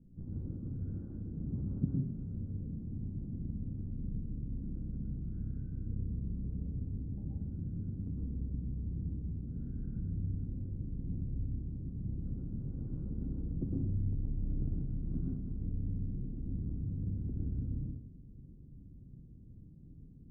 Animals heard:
Apapane, Omao